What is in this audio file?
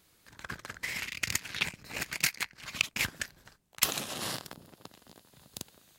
match light 1
a match liting sound
birn, flame, match